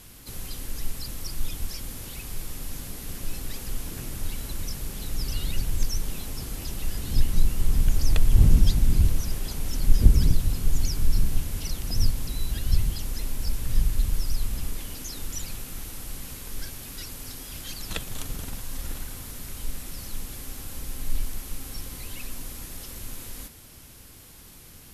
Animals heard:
Hawaii Amakihi, House Finch, Warbling White-eye, Yellow-fronted Canary